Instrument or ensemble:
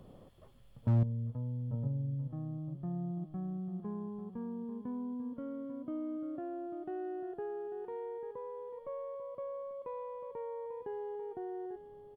electric guitar